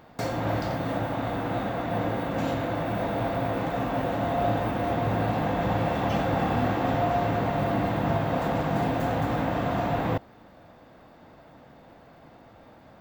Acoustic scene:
elevator